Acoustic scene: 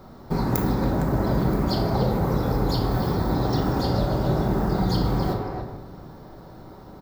park